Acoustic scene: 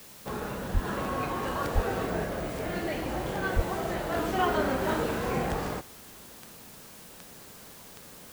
crowded indoor